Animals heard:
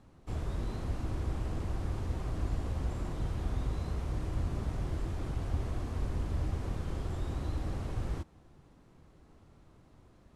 Eastern Wood-Pewee